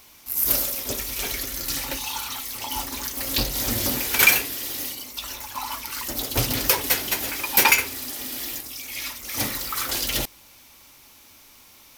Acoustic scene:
kitchen